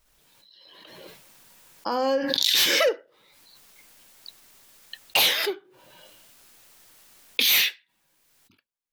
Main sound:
sneeze